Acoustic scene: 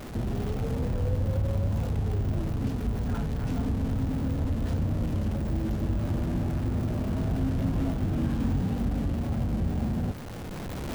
bus